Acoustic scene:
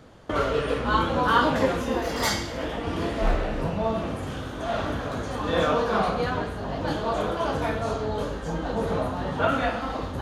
cafe